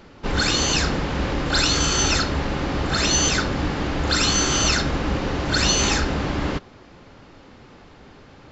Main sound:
slide rail